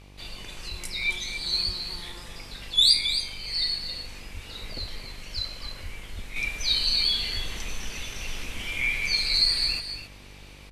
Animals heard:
Apapane, Iiwi